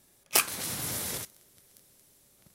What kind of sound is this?
Sound of a matchstick being lighted on fire.
perfect, match, matchstick